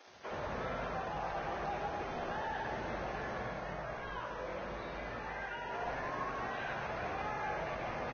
AFL Game
Recording of Sturt and Norwood supporters at a game at the Norwood oval.
Adelaide, Sturt, Australian